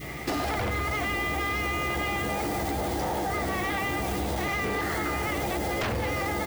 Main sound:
mosquito